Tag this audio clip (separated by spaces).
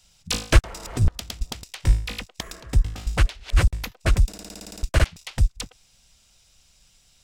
synthesizer chords digital samples sample melody video hit game loops drums awesome music sounds